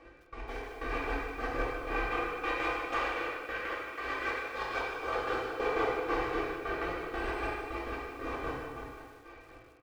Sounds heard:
car, motor vehicle (road), vehicle